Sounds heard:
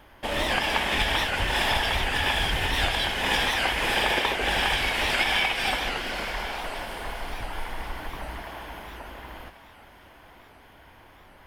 train, rail transport, vehicle